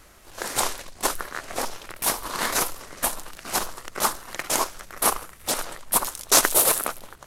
sfx turnschuhe auf kieselsteinen 01
Walking on pebbles with sport shoes
pebbles, walking, steps, running